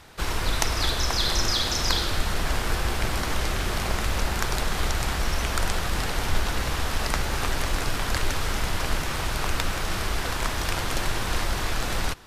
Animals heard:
Ovenbird